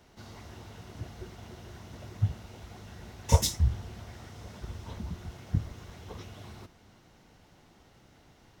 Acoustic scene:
bus